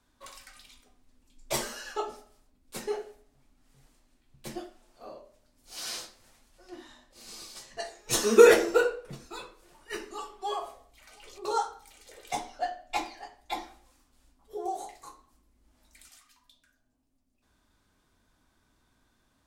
Woman vomiting into toilet
Professional actress "throwing up" into toilet
nausea, throwing, up, vomit